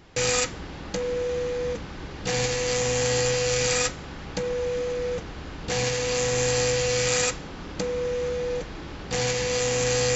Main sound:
slide rail